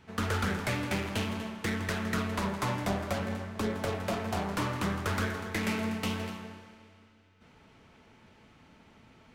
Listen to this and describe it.
sydance4 123bpm
background, beat, broadcast, chord, club, dance, dancing, disco, dj, drop, instrumental, interlude, intro, jingle, loop, mix, move, music, part, pattern, pbm, podcast, radio, sample, sound, stabs, stereo, techno, trailer, trance